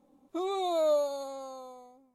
Male Fall Death 01
Recorded by mouth